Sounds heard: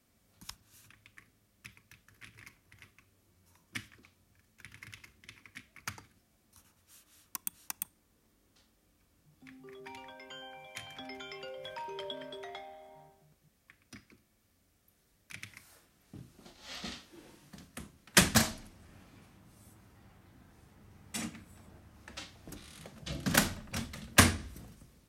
keyboard typing, phone ringing, window open close